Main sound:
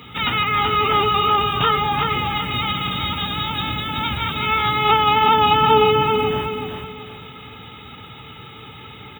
mosquito